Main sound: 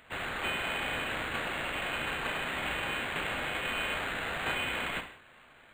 slide rail